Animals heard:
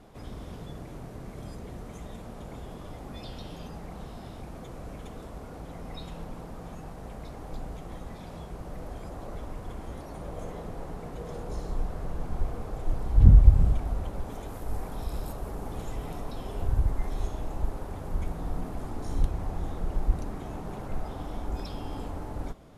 Common Grackle, Red-winged Blackbird